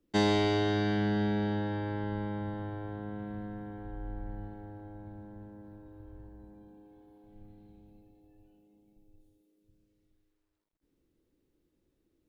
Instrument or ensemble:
harpsichord